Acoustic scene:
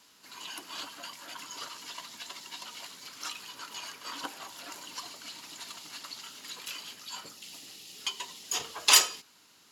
kitchen